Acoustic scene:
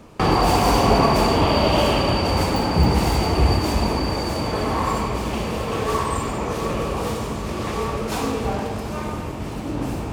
subway station